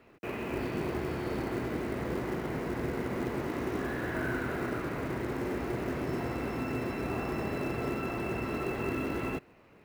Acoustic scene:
subway station